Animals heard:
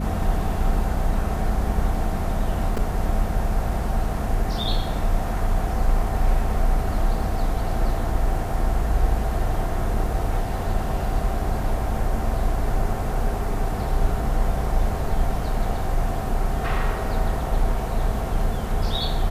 American Goldfinch, Blue-headed Vireo, Common Yellowthroat